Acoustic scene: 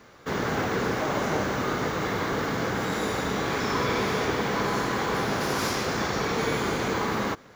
subway station